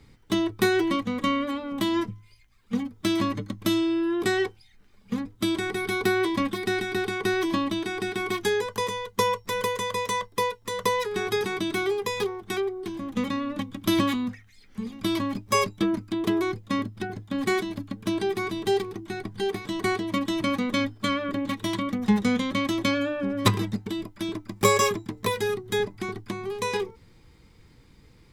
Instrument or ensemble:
acoustic guitar